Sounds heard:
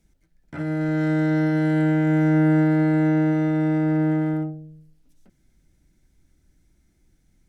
bowed string instrument, musical instrument, music